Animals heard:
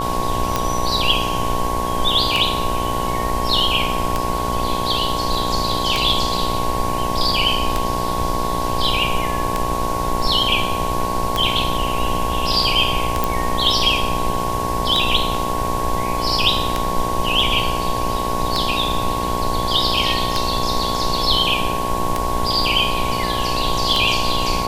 Black-throated Green Warbler, Ovenbird, Red-eyed Vireo, Scarlet Tanager, Wood Thrush